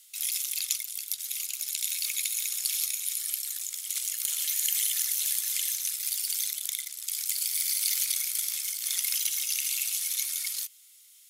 A slowly tilted small rainstick, stopping intermittently. Recorded w/ Soundbooth and a Sterling MT-66, -10db cut and low roll off.